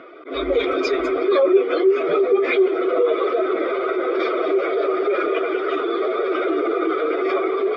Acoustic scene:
bus